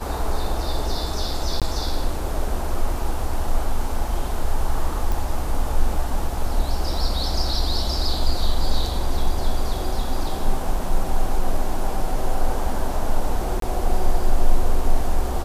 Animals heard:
Common Yellowthroat, Ovenbird, Red-eyed Vireo